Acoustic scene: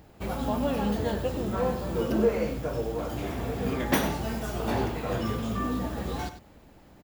restaurant